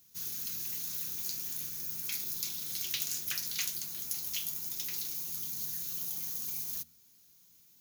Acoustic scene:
restroom